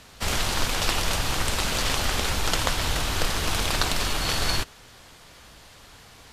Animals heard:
Black-throated Green Warbler